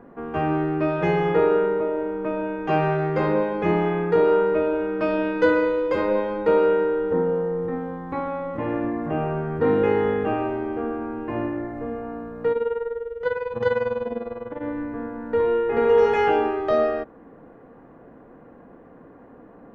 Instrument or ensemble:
solo piano